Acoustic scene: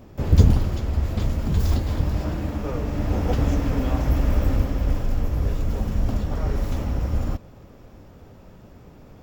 bus